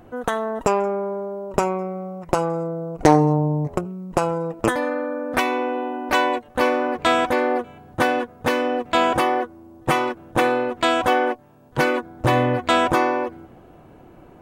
My dad playing the guitar.
A while back, Yoshitoshi was having a remix contest for Sultan featuring Zara Taylor - "No Why", and for my submission I wanted to try adding a live interpretation/cover of the guitar loop.
So I asked my dad but he got way too carried away in all kinds of directions I didn't want to take.
But this might be useful to someone.
practice, session